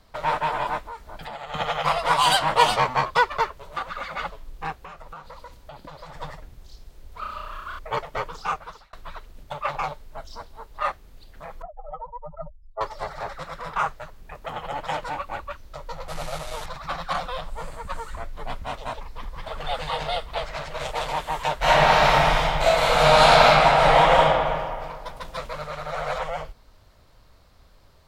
Hanhet kaakattavat / Geese honking
Pieni parvi hanhia kaakattaa ja sähisee vilkkaasti.
Paikka/Place: Suomi / Finland / Siuntio
Aika/Date: 10.08.1995